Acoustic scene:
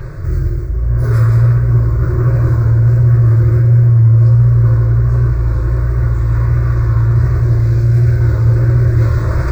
elevator